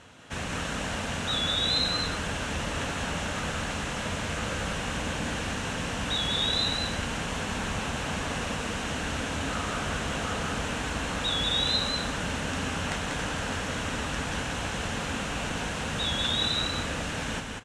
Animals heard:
American Crow, Eastern Wood pewee